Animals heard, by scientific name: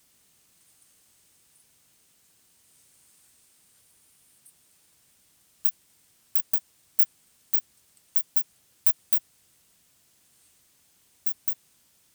Poecilimon zimmeri